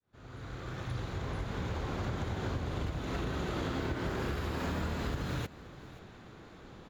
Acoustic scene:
street